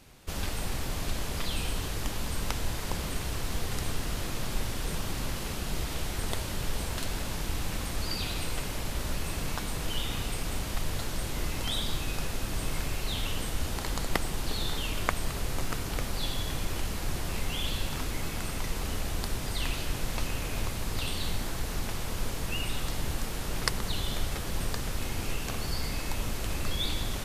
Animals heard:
American Robin, Blue-headed Vireo